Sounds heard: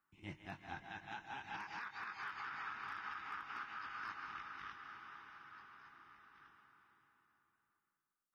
laughter, human voice